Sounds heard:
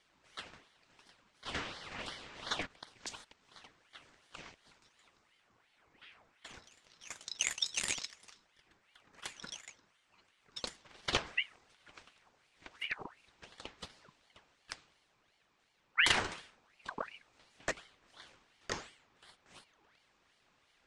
door open close, footsteps, keychain